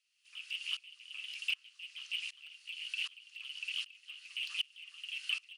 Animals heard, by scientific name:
Boana faber, Physalaemus cuvieri, Sphaenorhynchus surdus